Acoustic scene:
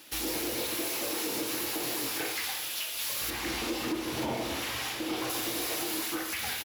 restroom